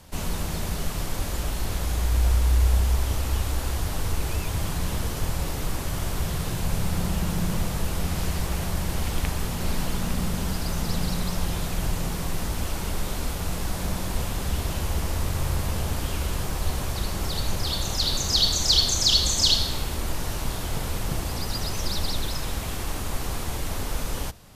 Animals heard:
Magnolia Warbler, Ovenbird